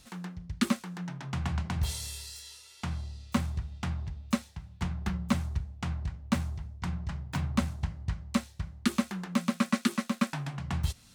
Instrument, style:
drum kit, rock